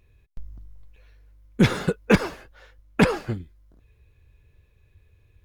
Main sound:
cough